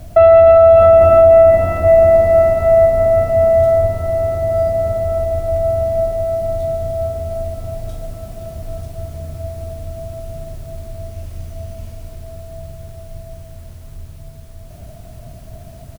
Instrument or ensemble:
grand piano